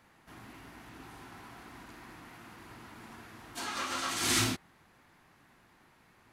Short field-recording of my 1992 S-10 Chevy 2wd 2.5 4cylinder Pickup Truck Outside, into Ableton recorded with SM57